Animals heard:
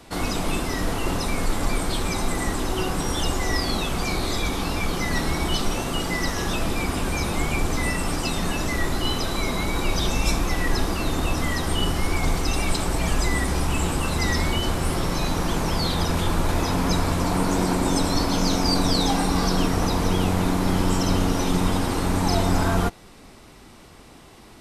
Yellow-backed Oriole, unidentified bird